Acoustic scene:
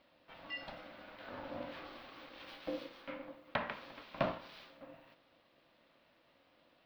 elevator